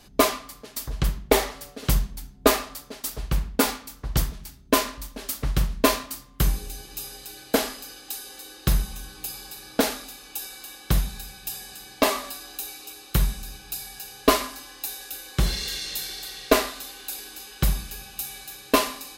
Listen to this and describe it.
Rock drum beats, various
Some drum beats I played on my Tama Superstar Hyperdrive kit. Tama Starphonic snare drum + Mapex Fastback 12" snare drum.
Some rock, some pop, some hip hop.
beat, drum-loop, drums, hip-hop, improvised, looped, rock, Tama